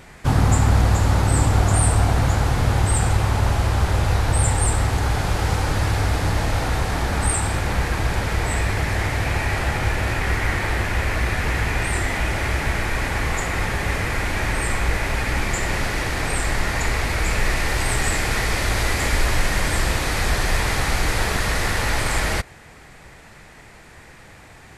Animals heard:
unidentified bird